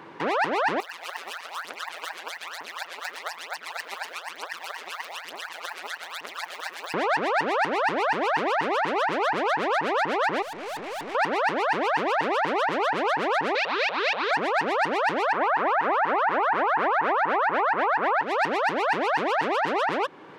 Cartoon-like siren recreated on a Roland System100 vintage modular synth.
cartoon, sci-fi, siren, Synthetic